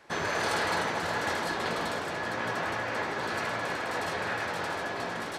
Recorded on Marantz PMD661 with Rode NTG-2.
The sound of an industrial lift on a building site. The door clangs shut and then the lift moves away downwards.
industrial, metal, lift, construction, clang, door, field-recording, building, machine, chains, mechanical